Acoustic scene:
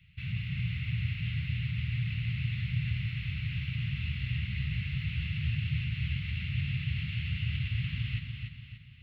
subway